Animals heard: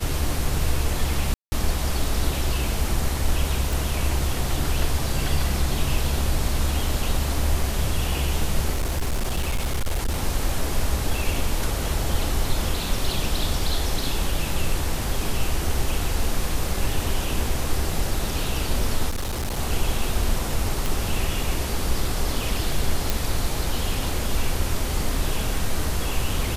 Ovenbird, Red-eyed Vireo